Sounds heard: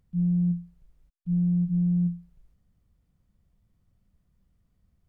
telephone, alarm